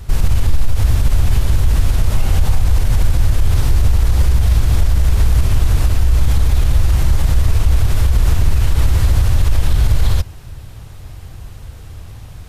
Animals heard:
Ovenbird